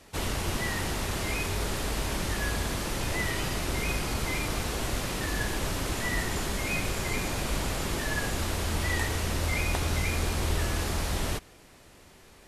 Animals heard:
Yellow-backed Oriole